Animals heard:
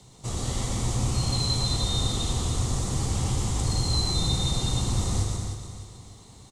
Black-capped Chickadee